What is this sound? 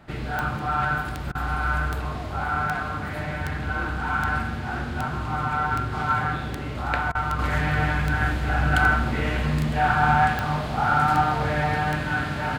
SEA 3 Thailand, Bangkok, Wat Bowonniwet buddhist Temple, Chants from Loudspeakers (binaural)
Buddhist chants (from loudspeakers) in Temple Wat Bowonniwet in Bangkok/Thailand
City ambience at background, Workers passing at 3m05s,
binaural recording
Date / Time: 2016, Dec. 30 / 16h54m